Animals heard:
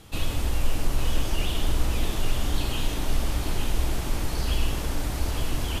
Red-eyed Vireo